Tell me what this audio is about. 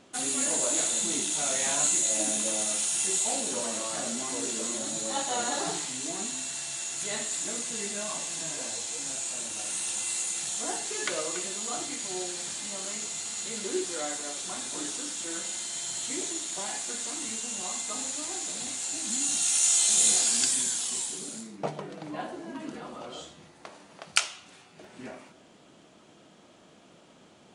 barbershop ambiance-1
What it sounds like in your barbershop when there are several customers getting their hair cut. Listen in and hear snippets of their conversations.